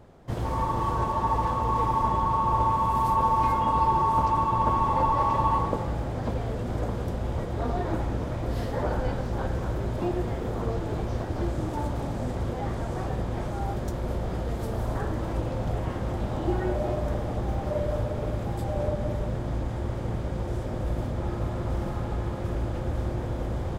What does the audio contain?
Inside the Kehin-Tohoku Line Train bound for Omiya. The train passes through 2 or 3 stations. You can hear the train, doors, crowd, station sounds and announcements. Made with 2 microphones placed at 120 degree angle. HPF cuts off at about 20Hz.
kehin-tohoku, subway, ambience, background, train